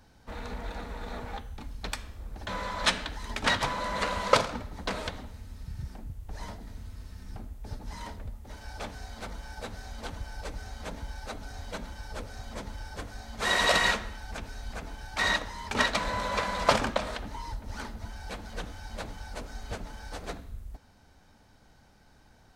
Printer from am PC